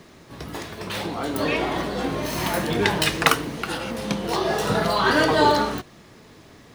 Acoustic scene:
restaurant